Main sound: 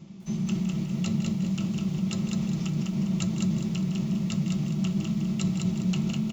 valve